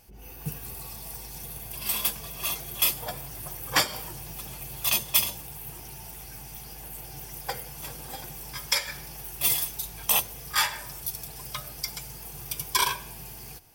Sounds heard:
cutlery dishes, running water